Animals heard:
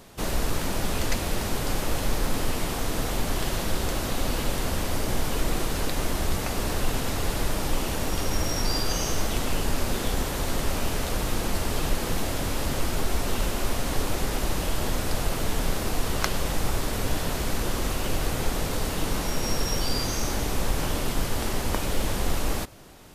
Black-throated Green Warbler